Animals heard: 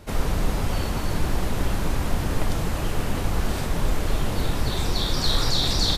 Black-throated Green Warbler, Ovenbird